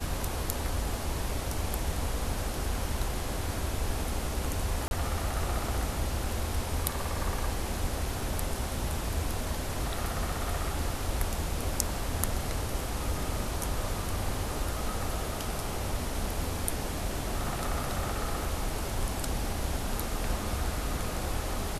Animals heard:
Canada Goose, Downy Woodpecker